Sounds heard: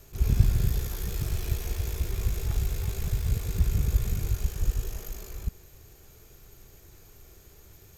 bicycle, vehicle